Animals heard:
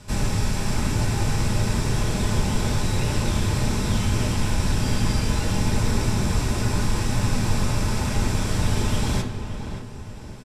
Black-throated Green Warbler, Purple Finch